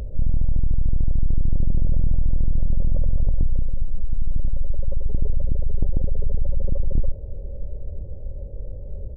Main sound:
truck